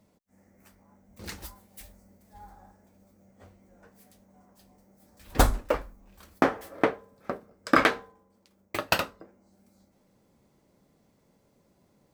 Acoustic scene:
kitchen